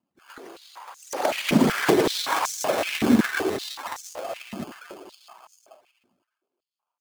Plasma Burst (mix)
I decided to take the charge from chipfork's and slow it down and the burst from john129pats' and give it a bit more bass and some reverb, resulting in exactly what I need.
space, sci-fi